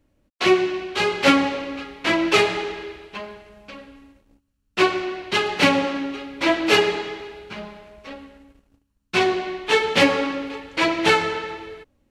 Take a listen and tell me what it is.
Cello E maj 55
loops, lo-fi